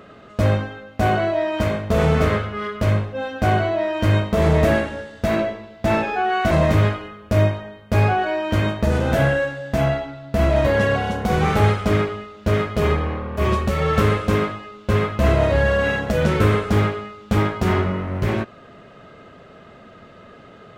Major Morales is inspecting the regiment.